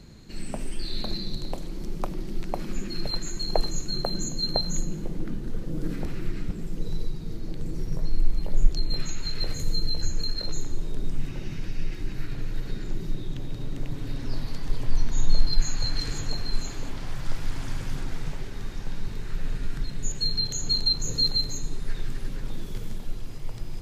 The Birds Of London
Morning after night rain 15 April 2016 near Northfields tube station.
Early birds of all kinds: singing birds, flying airplane (from Heathrow), people walking to the job, first cars. Apogee MiC and iPhone, mono.
It’s my first soundscape, please help to define bird species on this record.
Thanks